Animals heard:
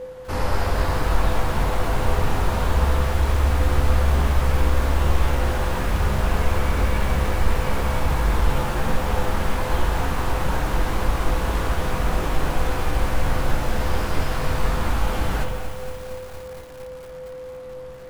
Pine Warbler